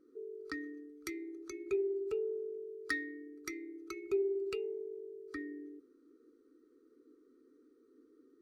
Kalimba (easy melody 2)
A cheap kalimba recorded through a condenser mic and a tube pre-amp (lo-cut ~80Hz).
instrument, ethnic, piano, kalimba, african, melody, thumb-piano, loop, thumb